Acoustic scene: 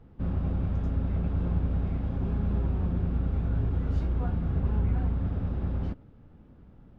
bus